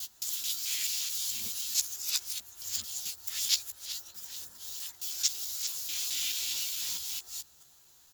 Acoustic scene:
restroom